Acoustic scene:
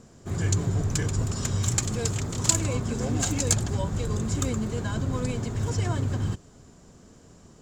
car